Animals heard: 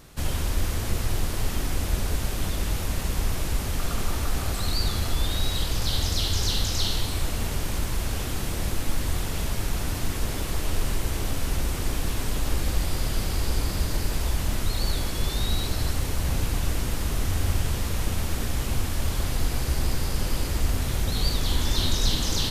Eastern Wood pewee, Ovenbird, Pine Warbler, Yellow-bellied Sapsucker